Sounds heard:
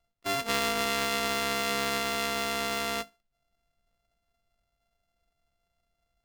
trumpet, brass instrument, musical instrument, music